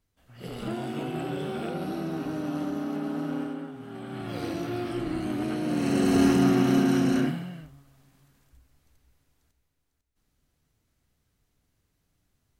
Zombie Choir in Rehearsal
dead, spooky, monster, devil, ghost, evil, halloween, horror, scary